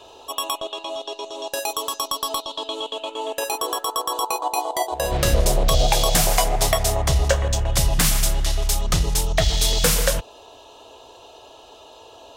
Outro-10-EP
130, 130-bpm, 130bpm, closing, college, creative, end, ending, film, finale, free, movie, music, outro, pattern, production, school, sequence, strings, work, works